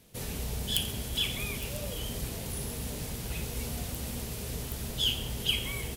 Jardim (garden)
Gravado nos jardins grande hotel de Araxá, MG. (Tauã grande hotel)
Gravado com celular Samsung Galaxy usando o App "Tape Machine Lite".
(Recorded with Samsung Galaxy using "Tape Machine" App for Android)
16 bit
Mono
262, agua, araxa, barreiro, flores, flowers, garden, grande-hotel, jardim, lagoa, nature, passaros, pond, taua-hotel, triangulo-mineiro